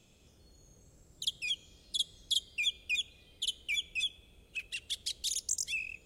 Song thrush on a spring evening, 17th of march 2007 in a forest north of Cologne, Germany. Choir of other birds and sound of wind in the still leaveless trees to be heard in the background. Vivanco EM35 with preamp into Marantz PMD 671.
drozd-zpevny, enekes-rigo, grive-musicienne, singdrossel, taltrast